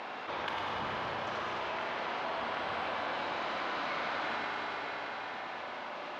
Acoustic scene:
residential area